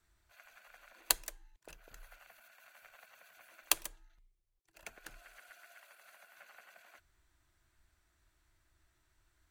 tape cassette machine Marantz pmd-222 rewind
Rewind sounds for the listed cassette recorder
sfx, postproduction, cassette, button, tape, sound-design, machine, AudioDramaHub